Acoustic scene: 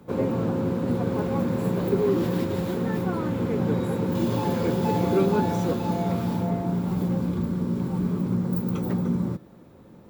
subway